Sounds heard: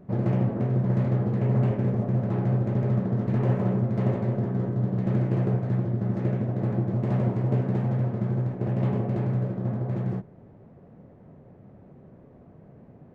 drum, percussion, musical instrument, music